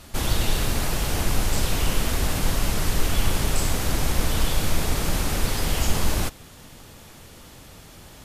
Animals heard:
Red-eyed Vireo